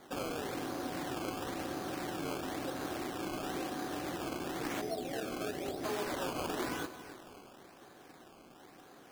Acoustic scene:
subway